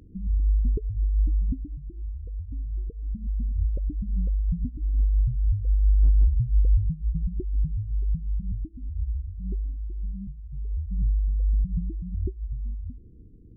Heavily processed VST synth sounds using various filters, delays, flangers and reverb.
Blips, Sub, Trippy, VST, VSTi, Water